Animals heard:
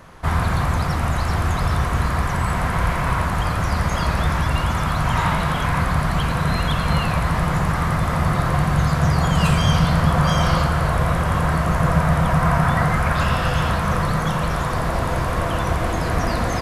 American Goldfinch, American Robin, Blue Jay, Northern Cardinal, Red-winged Blackbird, unidentified bird